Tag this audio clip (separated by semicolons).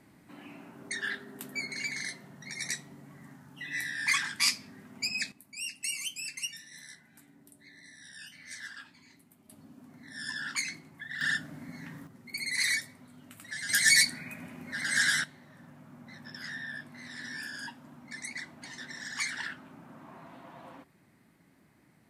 Parrot; Lorikeet; Food-Fight; Parrots; Birds; Sunflower-Seeds; Rainbow-Lorikeet; Rainbow; Australian; Food; Shrill; Shrilling; Australia; Chirping; Fight; Bird; Chirp; Seeds; Lorikeets; Tweet; Winged; Tweeting; Wings; Eating